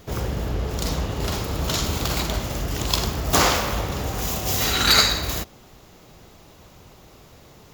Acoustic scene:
residential area